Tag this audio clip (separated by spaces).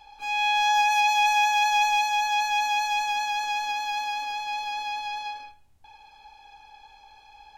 violin vibrato arco